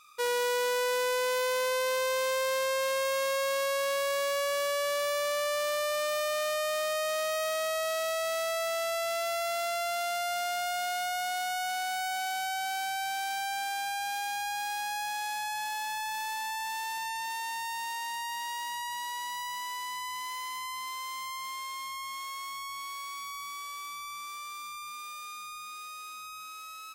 audacity, chirps and delay